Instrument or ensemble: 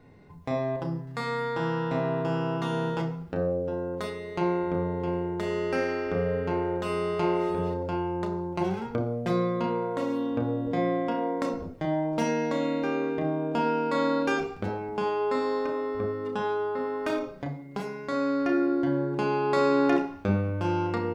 acoustic guitar